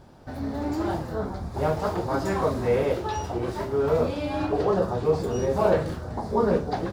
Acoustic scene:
crowded indoor